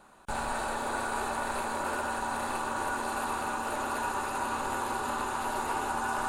Electric trailer jack sounds like an electric winch, lift or door actuator